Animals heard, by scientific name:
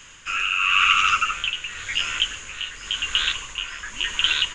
Boana bischoffi, Dendropsophus nahdereri, Leptodactylus latrans, Rhinella icterica, Scinax perereca, Sphaenorhynchus surdus